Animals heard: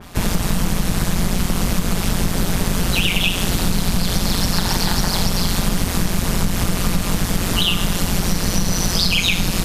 Black-throated Green Warbler, Ovenbird, Red-eyed Vireo, Yellow-bellied Sapsucker